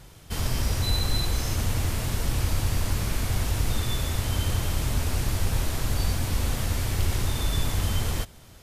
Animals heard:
Black-capped Chickadee, Black-throated Green Warbler